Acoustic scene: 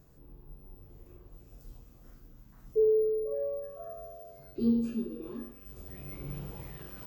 elevator